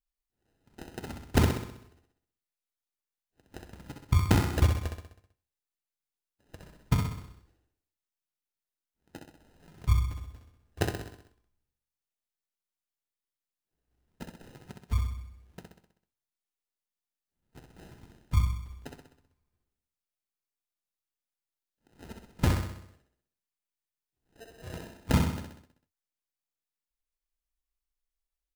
laptop throw against wall thud slam roomy various